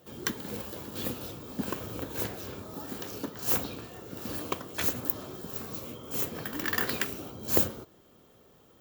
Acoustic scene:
residential area